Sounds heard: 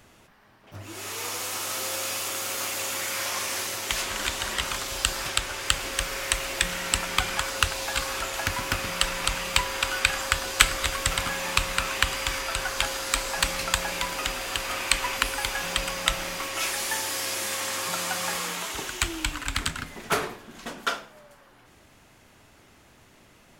keyboard typing, phone ringing, vacuum cleaner